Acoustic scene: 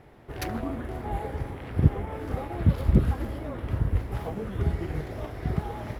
residential area